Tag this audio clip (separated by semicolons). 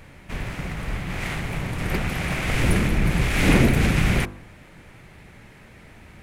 canvas; field-recording; gale; rain; squall; storm; tent; weather; wind